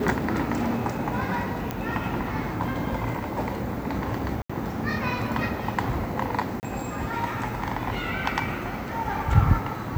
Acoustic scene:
park